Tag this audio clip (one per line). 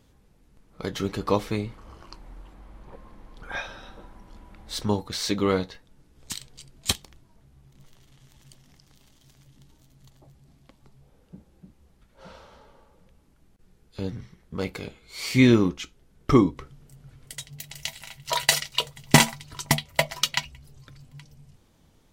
cigarette
coffe
morning
needs
poop